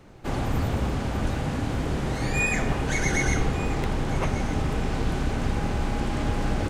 Street Ambience Mexico
Recorded with a pair of condenser CAD -overhead- microphones, connected to a US-144 tascam interface, holded in a backpack.
Reforma av. is one of the most important and beautiful avenues in Mexico city.
Ambience, Ambiente, avenida-reforma, ciudad-de-mexico, field-recording, reforma-avenue